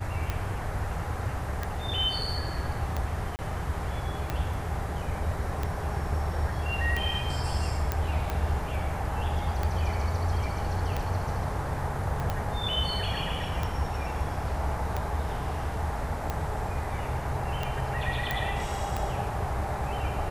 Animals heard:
American Robin, Swamp Sparrow, Wood Thrush